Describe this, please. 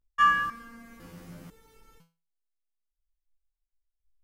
Megabottle - 22 - Audio - Audio 22
Various hits of a stainless steel drinking bottle half filled with water, some clumsier than others.
steel, hit, ring, ting, bottle